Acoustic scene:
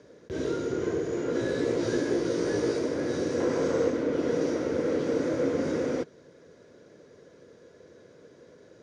subway